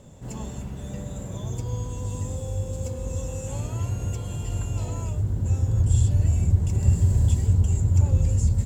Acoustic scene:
car